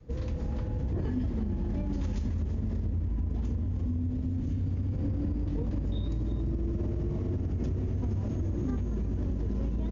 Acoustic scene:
bus